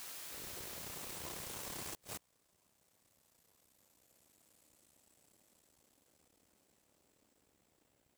While an airplane passes I roll a cigarette just after I've said good morning to somebody who walks along the bench I'm sitting on. Then a freighttrain passes followed by a local train on the railway behind me. The birds keep singing. Recorded with an Edirol R09 early in the morning on the 3rd of may 2007.
nature, noise, percussive, street-noise, airplane, field-recording, street, engine, train, traffic